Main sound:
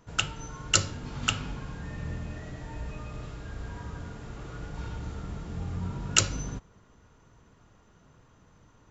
valve